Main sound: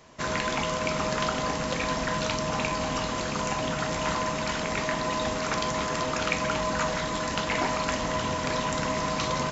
pump